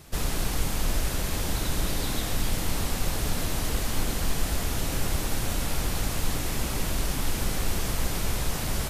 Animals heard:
Common Yellowthroat